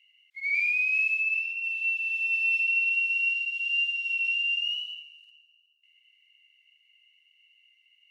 calling whistle
Japan, film, movie, whistle, Japanese, samurai, old, calling, ancient